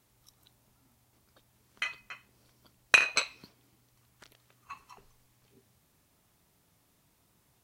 eating cheese and crackers carolyn
Cheese on rice crackers nice and crunchy - this is the raw noise recorded in mono and doubled over to stereo on audacity for you to play with.
You may use this for anything provided it is not graphic or porn! Comment here so I can check out your work! Have fun.
chewing, crunch, crunching, eating, food, munching